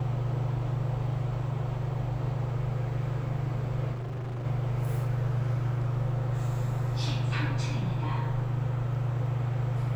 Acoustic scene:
elevator